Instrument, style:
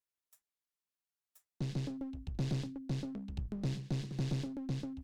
drum kit, rock